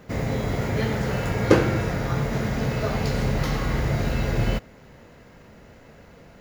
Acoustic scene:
cafe